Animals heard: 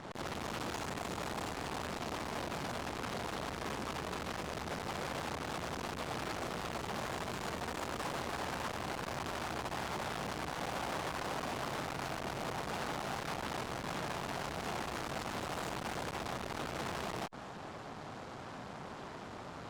Blackburnian Warbler